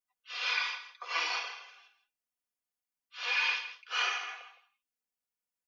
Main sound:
sigh